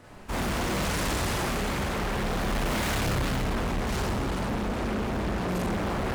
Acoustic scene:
street